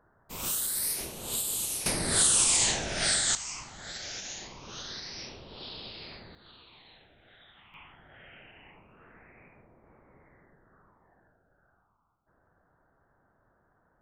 Noise Falling 02
A noise falling.
Ambiance, Ambience, Ambient, AmbientPsychedelic, FX, Falling, Noise, Processed, Sci-fi, Trance